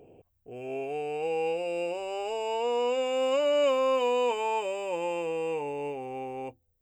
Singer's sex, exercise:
male, scales